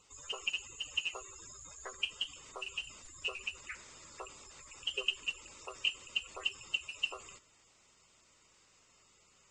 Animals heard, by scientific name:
Boana faber, Sphaenorhynchus surdus